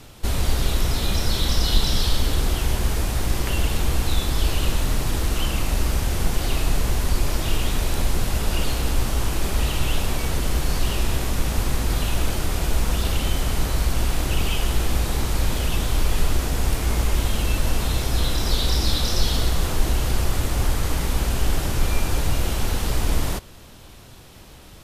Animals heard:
Ovenbird, Red-eyed Vireo